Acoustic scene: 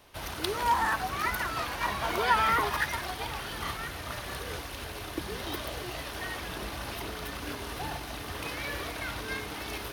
park